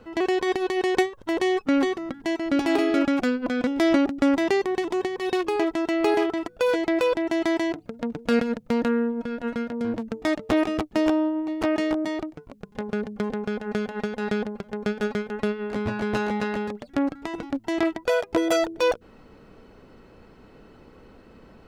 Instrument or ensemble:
acoustic guitar